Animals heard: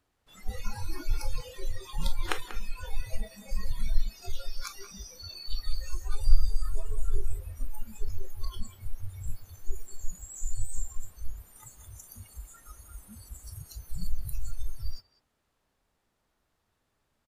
Black-throated Green Warbler, Blackburnian Warbler, Ovenbird